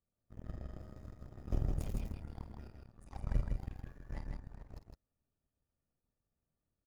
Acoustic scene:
car